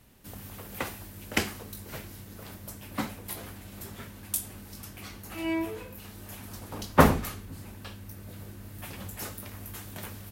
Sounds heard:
door open close, footsteps